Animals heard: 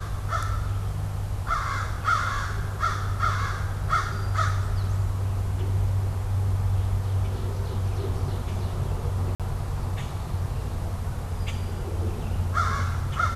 American Crow, Common Grackle